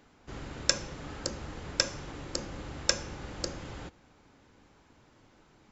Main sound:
valve